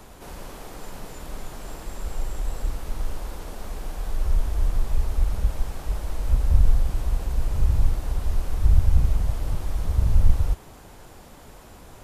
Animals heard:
Golden-crowned Kinglet, Red-breasted Nuthatch